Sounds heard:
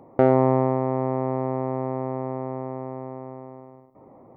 keyboard (musical), musical instrument, music